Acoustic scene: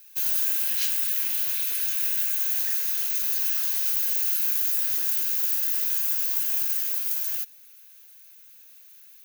restroom